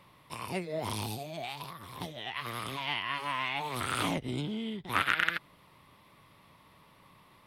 Solo Zombie 4
Single groaning zombie. Syncs at 08.24.14.
dead-season, groan, horror, monster, solo, undead, voice, zombie